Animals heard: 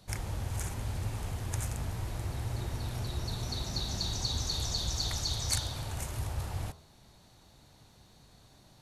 Ovenbird